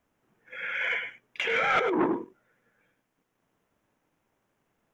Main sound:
sneeze